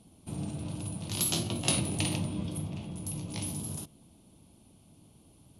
Pitch, time stretch an Doppler processes plus re-verb, for the final job. Created for a live music based performance ("Els amants de Lilith" -Lídia Pujol 2007)
terror, chain